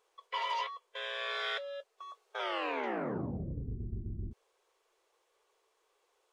dkustic 081017 01 electronic rf cable tester Remix
electro, diminuendo, electronic, buzz, beep, hum